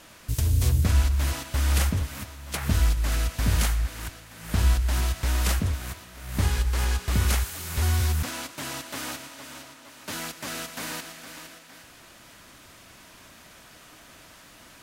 Space Flight loop